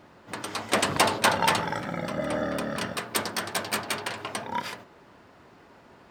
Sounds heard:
livestock and farm animals and working animals, animal